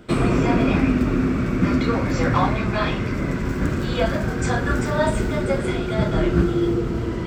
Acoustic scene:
subway